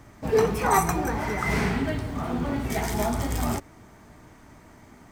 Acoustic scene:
restaurant